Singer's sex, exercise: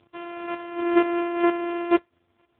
female, long tones